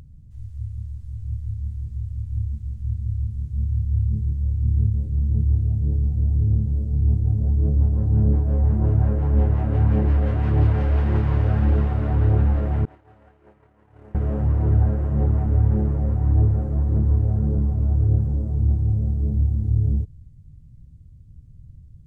sci-fi drone ambience
Drone ambience music created for various purposes created by using a synthesizer and recorded with Magix studio.